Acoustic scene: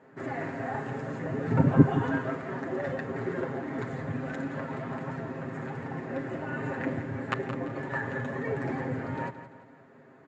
park